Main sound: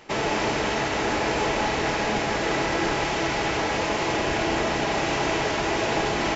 fan